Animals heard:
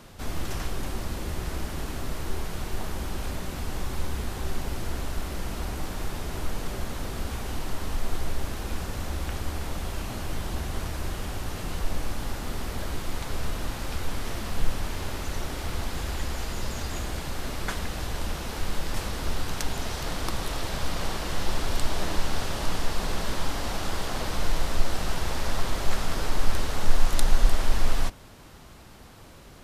American Redstart